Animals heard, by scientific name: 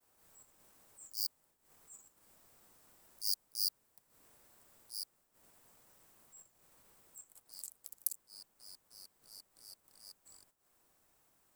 Eumodicogryllus bordigalensis